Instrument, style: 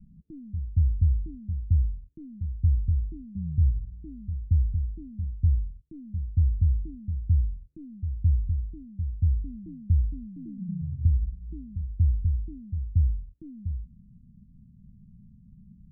drum kit, rock